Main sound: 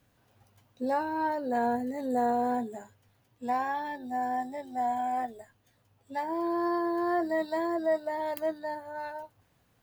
sigh